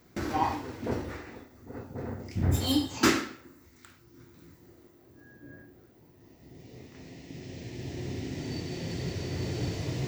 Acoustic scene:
elevator